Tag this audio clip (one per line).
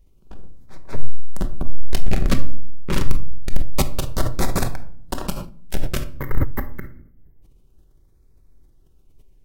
cracle
electric
microphone
noise
zap